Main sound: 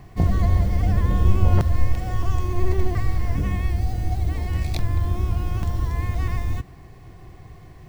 mosquito